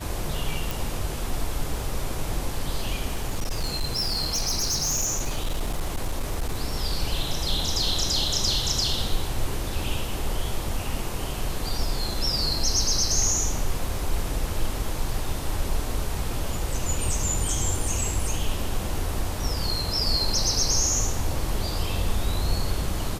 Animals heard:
Black-throated Blue Warbler, Blackburnian Warbler, Eastern Wood pewee, Ovenbird, Red-eyed Vireo, Scarlet Tanager